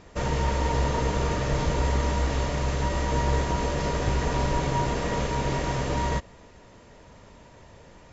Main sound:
fan